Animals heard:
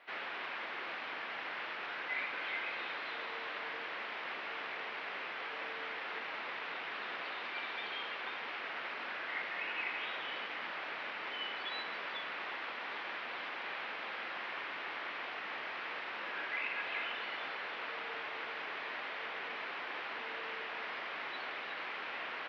Hermit Thrush, Ovenbird, Swainson's Thrush